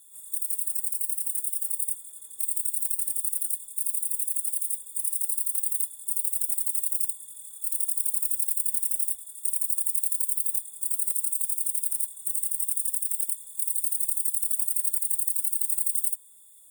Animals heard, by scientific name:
Oecanthus dulcisonans